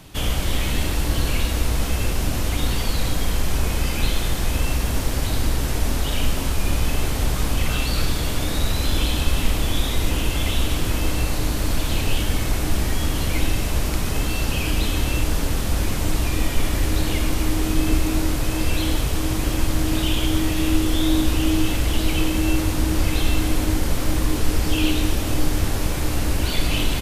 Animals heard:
Eastern Wood pewee, Pine Warbler, Red-breasted Nuthatch, Red-eyed Vireo, Scarlet Tanager